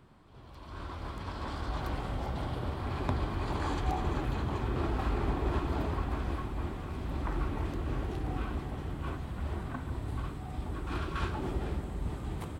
Just a tram passing by.